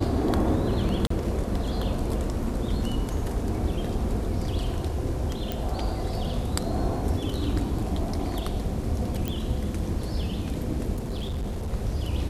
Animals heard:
Eastern Wood-Pewee, Red-eyed Vireo